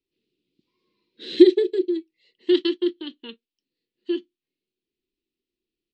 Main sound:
laughter